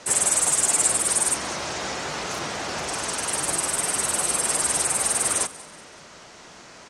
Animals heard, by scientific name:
Tettigonia cantans